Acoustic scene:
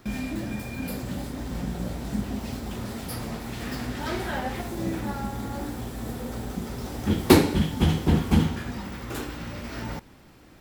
cafe